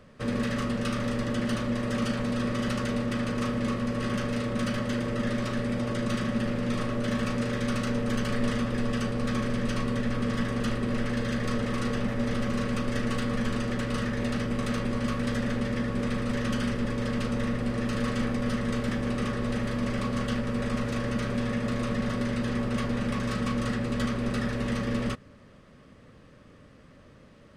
An old heater fan.